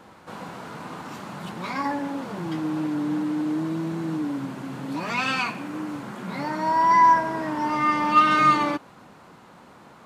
2 cats having an argument